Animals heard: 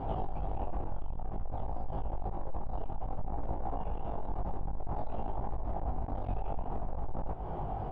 Red-eyed Vireo, Scarlet Tanager